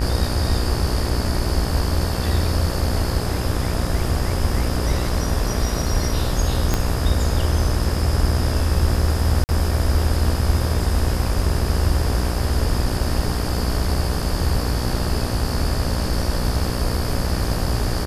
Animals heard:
Song Sparrow